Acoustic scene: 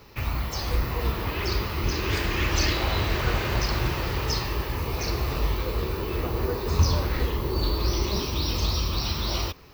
park